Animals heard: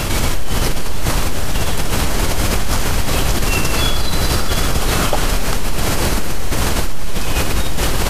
Hermit Thrush